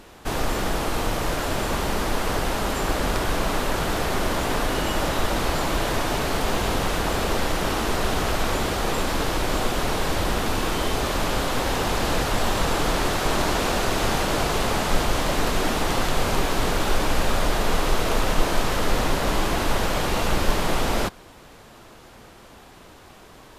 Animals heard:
Hermit Thrush